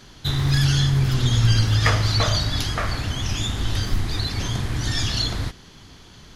Front Suburban Yard In Australia 8pm
This is one of my first experiments with binaural recording. I am standing in my front garden, there a lots of parrots in the trees chatting, kids playing up the street, a car passes, a raven 'caws' above me and my sprinklers start. Listen to this through headphones for the best effect.